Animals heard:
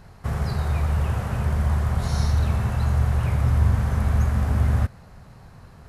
Gray Catbird